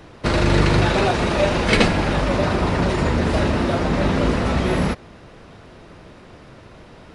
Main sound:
bus